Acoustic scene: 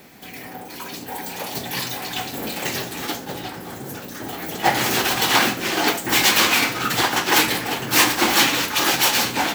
kitchen